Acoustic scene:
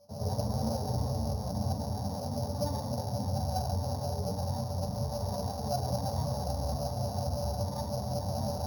residential area